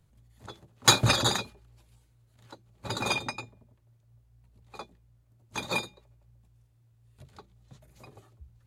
Opening, Unloading a Box of Bottles FF398
Opening box, taking bottles out of box, placing bottles on hard surface, glass bottles clinking
bottles, clinking, Opening-box